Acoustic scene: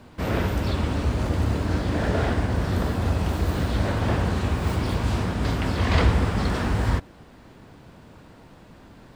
residential area